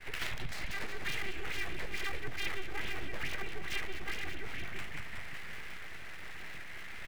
TONNA Julie 2015 2016 SpaceSounds-4
Theme : Not from the planet earth
Sound : Created with Audacity
Contents : one recorded file + one created
Pist 1 : recorded sound
Somebody stepping up the stairs
Volume : +5dB
Speed : x1,979 (to be 5sec)
Effect : Bass and treble (grave : 1dB, aigus : -3dB, volume : -1dB), Noise reduction (noise reduction : 30db, sensitivity : 15, frequency smoothing : 4)
Pist 2 : created sound
Generate > Tone > Carré > 200Hz ; Amplitude : 0,9
Volume : -10dB
Length : 5sec
Effect : Phaser (phases :10, dry/wet : 135, frequence LFO : 3, phase de départ LFO : 30, profondeur : 190, retour : 40%), Wahwah (LFO frequence : 2,3, start phase LFO : 110, profondeur : 63%, résonnance : 3,7, décalage de fréquence Wah : 15%), Fade In, Fade Out
Typologie (Cf. Pierre Schaeffer) :
V’’ (itération variée) + X (itération complexe)
Morphologie (Cf. Pierre Schaeffer) :
1- Masse : Son "cannelé"
2- Timbre harmonique : Brillant
3- Grain : Lisse
4- Allure : Pas de vibrato
5- Dynamique : Attaque violente puis relâchement graduel